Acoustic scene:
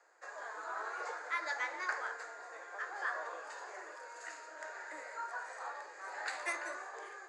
cafe